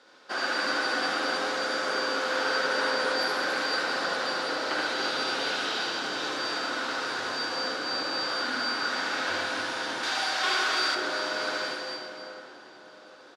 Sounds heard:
vacuum cleaner